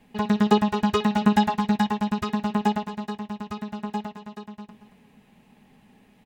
TR LOOP 0201
PSY TRANCE LOOP
loop, trance